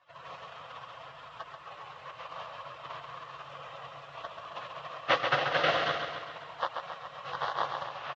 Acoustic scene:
kitchen